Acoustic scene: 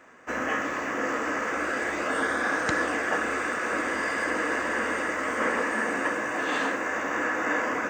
subway